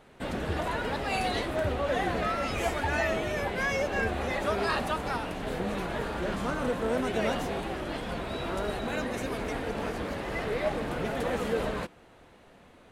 besaton por la educacion 02 - UNI UNA
Besatón por la educación chilena, Plaza de Armas, Santiago de Chile, 6 de Julio 2011.
Cánticos de estudiantes de la USACH.